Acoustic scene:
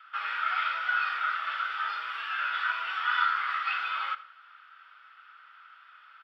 park